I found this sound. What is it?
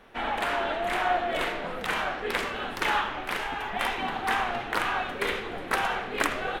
Power Of People: Sea-Tac Airport Travel Ban/Immigration Protest
"Ain't no power but the power of the people and the power of the people don't stop"
This recording is a bit of a slow burn in that it starts off with quiet and sounds of organizing/directing, but ends in beautiful enthusiasm and hope. I feel like we could use some of this a year on...
Field/protest recording
Sea-Tac Airport, Seattle, WA, US
Immigration/Travel Ban Protest
1/28/2017?
Source:
DPA 4060 mics (used as binaural) -> Sound Devices 702